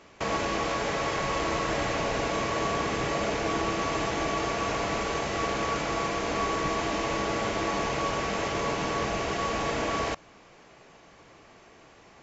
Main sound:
fan